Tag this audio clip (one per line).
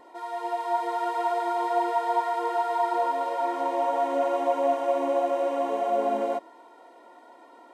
unison
ambiance
top
pretty
church
voices
ambient
cinematic
mystic
grand
texture
haunted
reverberated
dramatic
soundtrack
creepy
scary
atmosphere
moment
chorus
ghost
strange
sinister
choir
synthetizer
reverb
rising
synth
anxious